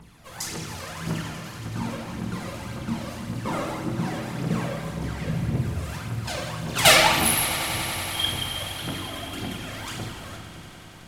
Walking Down Stairs
cold, stairs, steps